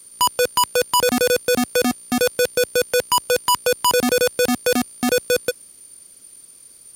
Orion Pattern 1
big, c64, chiptunes, drums, glitch, kitchen, little, lsdj, me, melody, my, nanoloop, sounds, table, today